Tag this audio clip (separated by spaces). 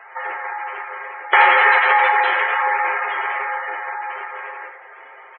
drums one-shot snare